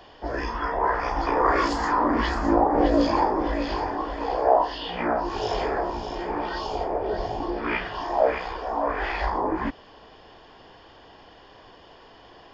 i just messed with some effects on vocals for a song. finally i got this
ghostly, speech, voices